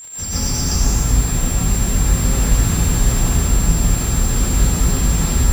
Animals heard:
Black-throated Blue Warbler